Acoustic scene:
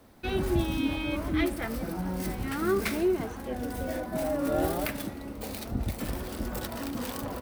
cafe